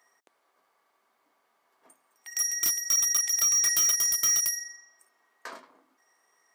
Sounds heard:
bell